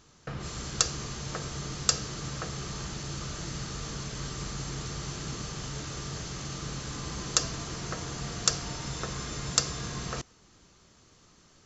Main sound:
valve